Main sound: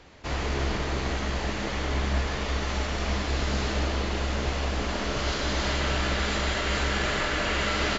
fan